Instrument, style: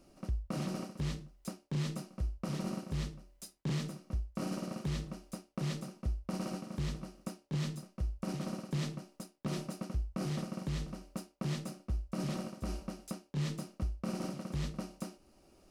drum kit, neworleans